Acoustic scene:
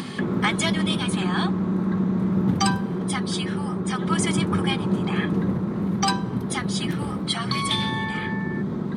car